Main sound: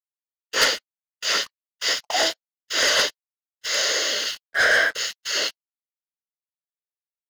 sniff